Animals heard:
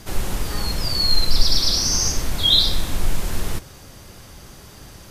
Black-throated Blue Warbler, Blue-headed Vireo